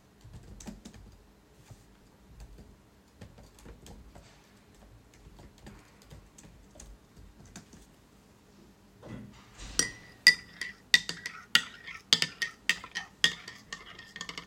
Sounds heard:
cutlery dishes, keyboard typing